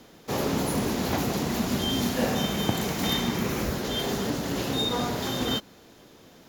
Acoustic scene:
subway station